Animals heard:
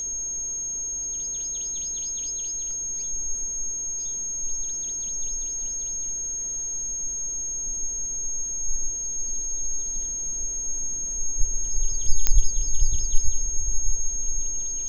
Hawaii Amakihi, House Finch